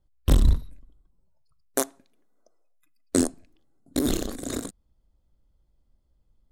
Fart Squeeze
I needed a comic sound for pressing something out of a bottle, so I did some fart noises with my mouth ;)